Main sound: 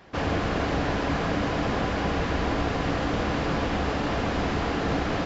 fan